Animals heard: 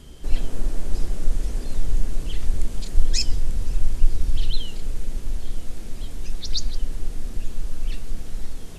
Hawaii Amakihi